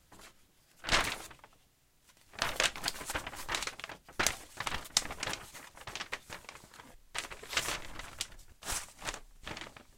Playing with a map
Opening (or attempting to open) a map and find something on it.
Recorded for the visual novel, "The Pizza Delivery Boy Who Saved the World".